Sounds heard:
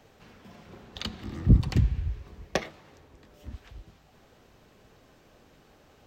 door open close, footsteps, wardrobe drawer open close